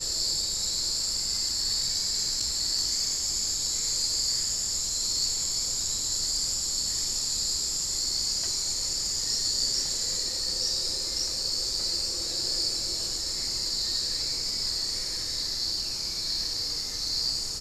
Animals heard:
Black-faced Antthrush, Cinnamon-throated Woodcreeper, Hauxwell's Thrush, unidentified bird